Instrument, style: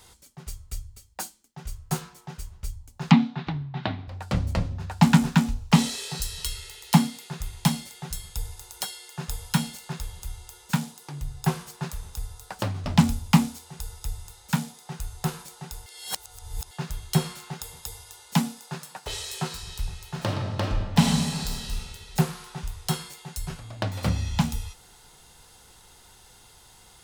drum kit, middleeastern